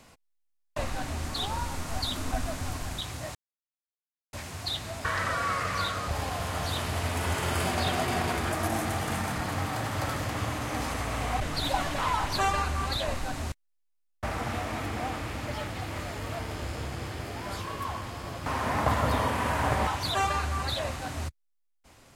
fx loop
A loop made from stuff i recorded with tascam dr-07mkII
ambiance, ambience, ambient, atmosphere, background-sound, birds, city, field-recording, general-noise, natural, nature, outside, soundscape